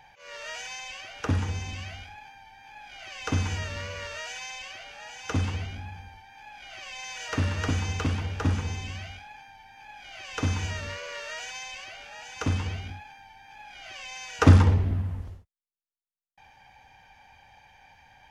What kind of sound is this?
DOIZY HADRIEN 2018 2019 GatesOfTheUnderworld
You're in a dark and gloomy corridor. As you walk, you can hear the sound of a thousand souls screaming at the same time, in the same creepy way from every directions. Each door you pass is closing and opening until you reach the last one.
Well, no worries, I did not go to hell for that. I only recorded a screeching door at uni and looped the sound. On top of that, I added the sound of the same door closing to create some kind of rhythm. You may hear gunshots, a monster pounding on a wall or just a door closing. Whatever floats your boat.
Code typologie de Schaeffer : V
Masse :sons cannelé
Timbre harmonique : Son strident, acide...
Grain : plutôt lisse
Allure : effet de pseudo vibrato qui peut être dû au à la boucle du même son et des fondus qui permettent de les liés.
Dynamique : Attaque douce mais avec une gradation qui suit
Profil mélodique : variation serpentine
evil, horror, monster, screechingdoor, underworld